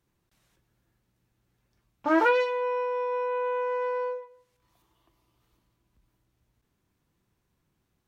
shofar blast medium length two tone
this is a medium length two-tone shofar blast
Jewish, shofar, trumpet